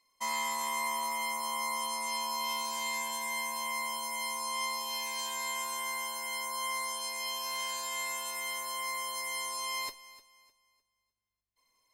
Leading Dirtyness - C6
This is a sample from my Q Rack hardware synth. It is part of the "Q multi 009: Leading Dirtyness" sample pack. The sound is on the key in the name of the file. A hard, harsh lead sound.
lead, multi-sample, electronic